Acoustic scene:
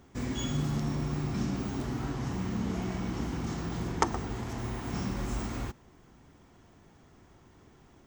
cafe